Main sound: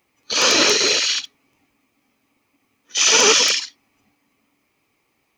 sniff